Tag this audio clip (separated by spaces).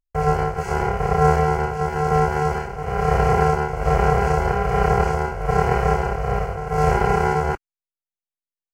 Interstellar Sound-Design Worlds